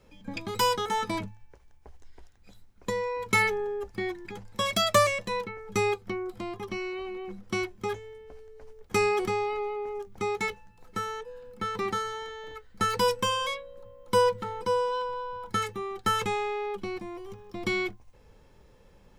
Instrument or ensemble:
acoustic guitar